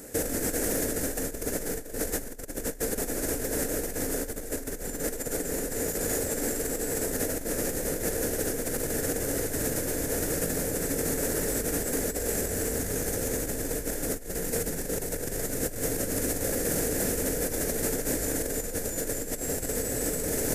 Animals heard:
Golden-crowned Kinglet